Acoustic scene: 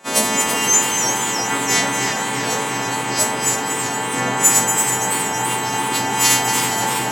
elevator